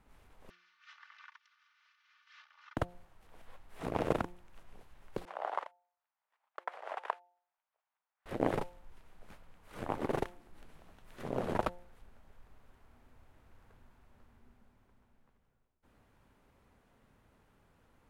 Tried to keep the steps separate in case any one needed to edit them...!